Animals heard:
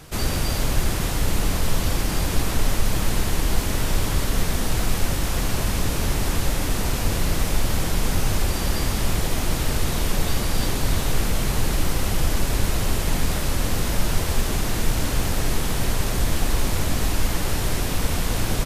Black-throated Green Warbler